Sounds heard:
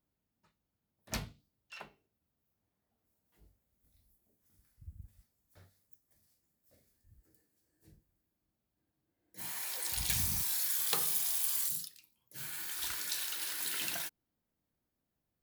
door open close, footsteps, light switch, running water